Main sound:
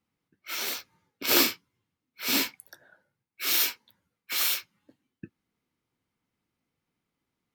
sniff